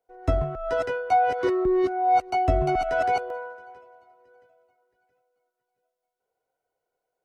Long Journey Ahead
U Have a long trip ahead for you type sound!
Deep, Far, Walk